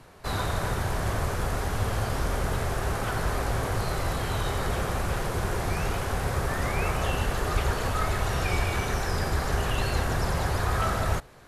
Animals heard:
Canada Goose, Eastern Phoebe, Northern Cardinal, Red-winged Blackbird